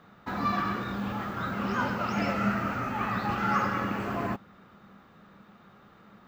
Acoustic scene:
park